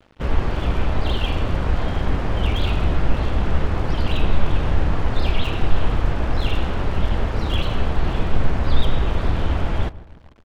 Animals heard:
Red-eyed Vireo